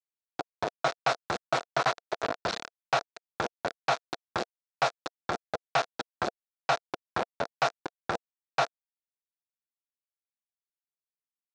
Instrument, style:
drum kit, rock